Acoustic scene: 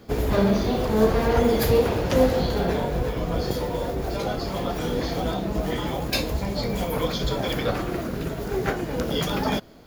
crowded indoor